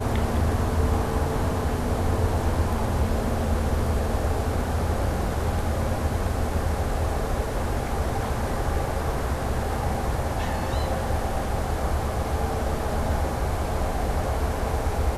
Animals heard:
Wood Duck